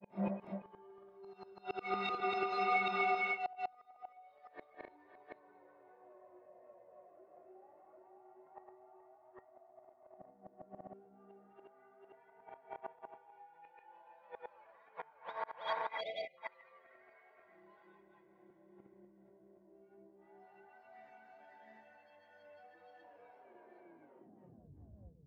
A lament from the suites for (future) cello unaccompanied, generated with a sense of regret in the soft synth Zebra.